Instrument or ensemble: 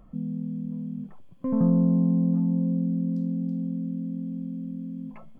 electric guitar